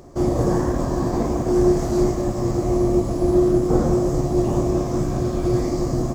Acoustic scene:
elevator